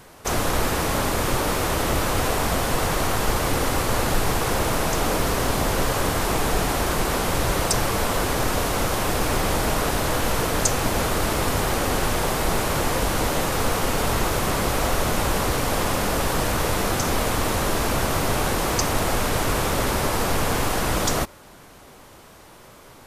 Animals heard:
MacGillivray's Warbler